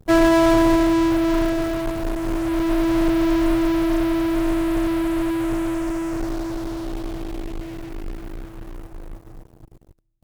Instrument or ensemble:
grand piano